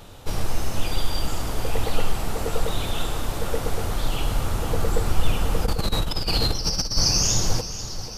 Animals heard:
Black-throated Blue Warbler, Black-throated Green Warbler, Pileated Woodpecker, Red-eyed Vireo